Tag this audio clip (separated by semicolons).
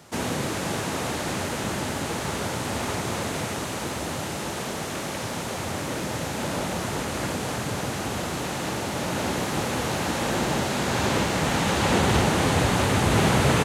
coast; heavy; ocean; shore; wave; waves